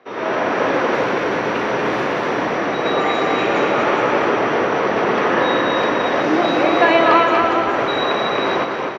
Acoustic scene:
subway station